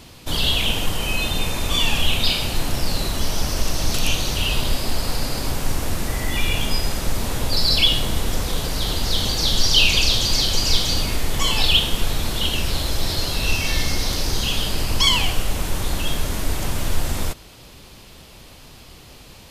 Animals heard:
Black-throated Blue Warbler, Ovenbird, Pine Warbler, Red-eyed Vireo, Wood Thrush, Yellow-bellied Sapsucker